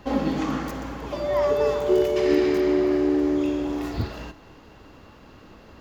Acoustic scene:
crowded indoor